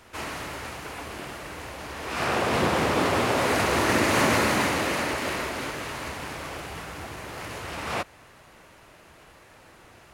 Fieldrecording of waves on fjord from the
island of Bastoy.